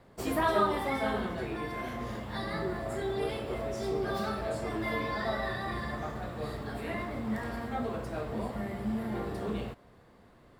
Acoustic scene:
cafe